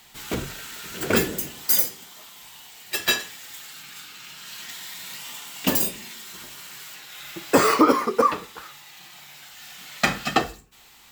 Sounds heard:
cutlery dishes, running water